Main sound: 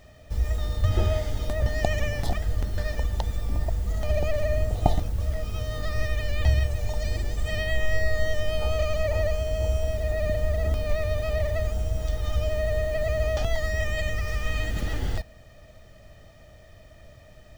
mosquito